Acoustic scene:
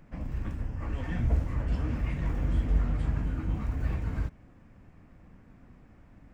bus